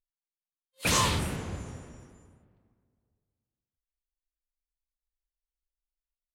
FUN-EXPLOSION03
A fun hit I used for an "instant" explosion in a 2D animation. Hey!